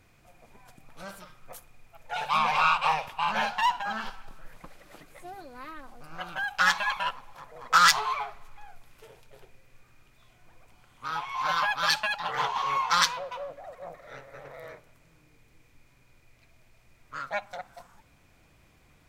cibolo geese01
Geese honking at Cibolo Creek Ranch in west Texas.
animal, geese, honking, texas